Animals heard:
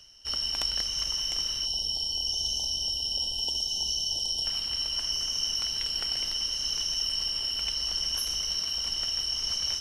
White-eared Ground-Sparrow